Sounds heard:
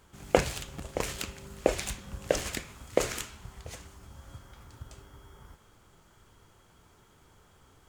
footsteps